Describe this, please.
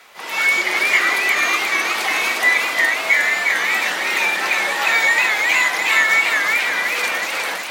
doll music